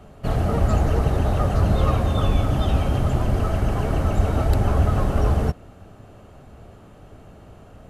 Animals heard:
Black-capped Chickadee, Canada Goose, Northern Flicker, Song Sparrow